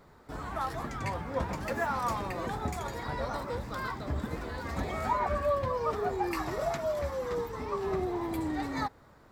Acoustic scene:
park